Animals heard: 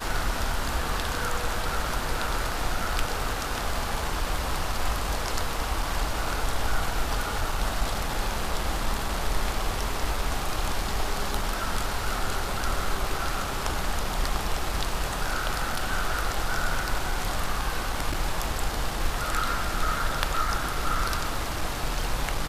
American Crow